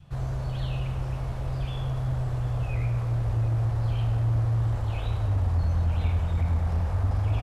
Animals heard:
Gray Catbird, Red-eyed Vireo